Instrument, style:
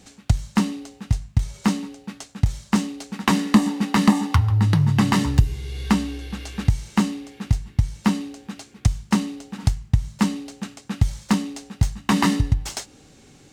drum kit, funk